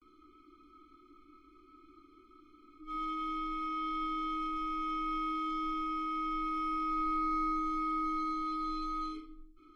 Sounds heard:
bowed string instrument, musical instrument, music